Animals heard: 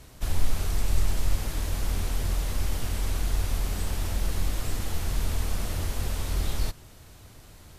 Ovenbird